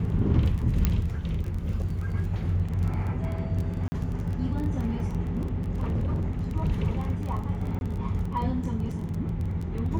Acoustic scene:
bus